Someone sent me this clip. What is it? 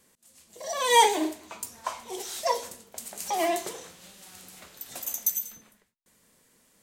02-Dog yelping
Dog is yelping and walking
CZ, Czech